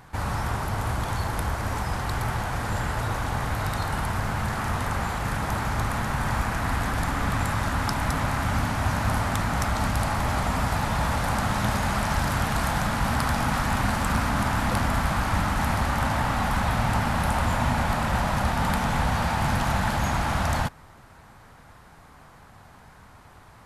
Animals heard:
unidentified bird